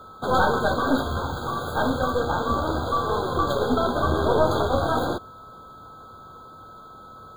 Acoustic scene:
crowded indoor